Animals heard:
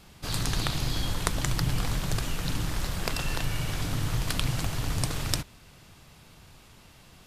Ovenbird, Wood Thrush